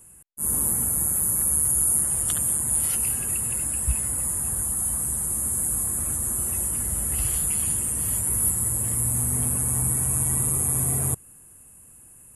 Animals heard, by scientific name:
Diceroprocta apache